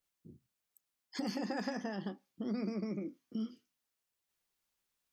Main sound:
laughter